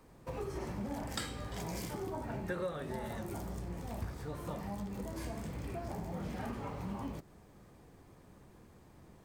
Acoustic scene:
restaurant